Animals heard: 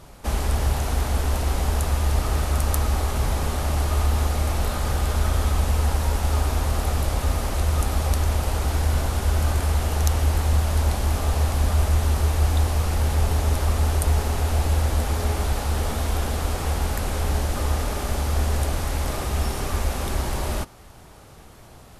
Canada Goose